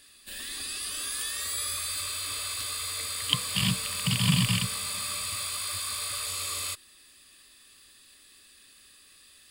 Seagate Medalist 4321 - 5400rpm - BB
A Seagate hard drive manufactured in 1998 close up; spin up, writing, spin down. (st34321a)
disk, drive, hard, hdd, machine, motor, rattle